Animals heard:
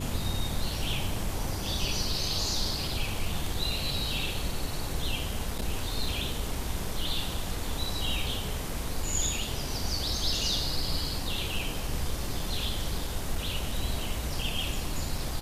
Brown Creeper, Chestnut-sided Warbler, Eastern Wood pewee, Pine Warbler, Red-eyed Vireo